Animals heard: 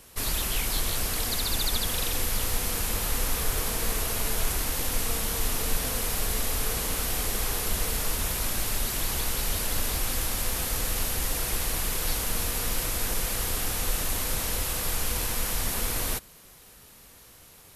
Eurasian Skylark, Hawaii Amakihi, Warbling White-eye